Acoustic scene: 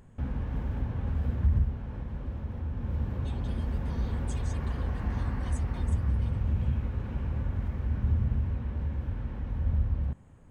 car